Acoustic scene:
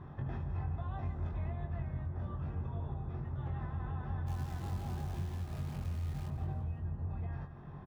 car